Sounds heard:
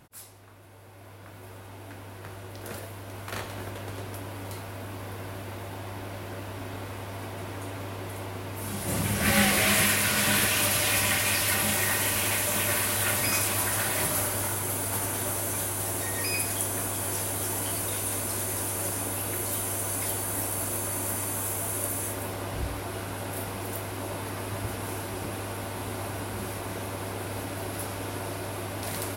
footsteps, microwave, running water, toilet flushing